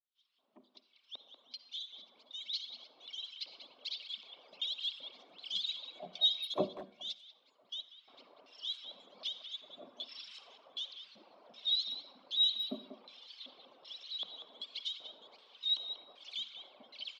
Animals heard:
Red-billed Firefinch